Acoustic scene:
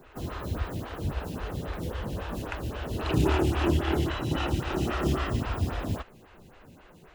residential area